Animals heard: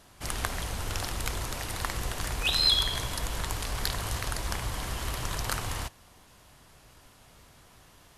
Wood Thrush